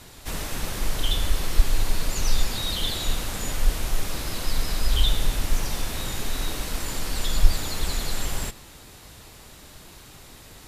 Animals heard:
Golden-crowned Kinglet, Mountain Chickadee, Western Tanager, Yellow-rumped Warbler